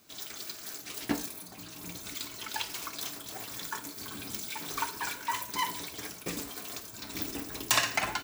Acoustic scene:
kitchen